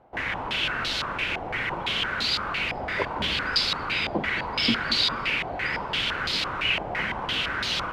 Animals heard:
Little Bee-eater